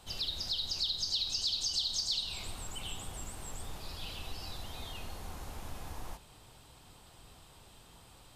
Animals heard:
Black-and-white Warbler, Ovenbird, Red-eyed Vireo, Scarlet Tanager, Veery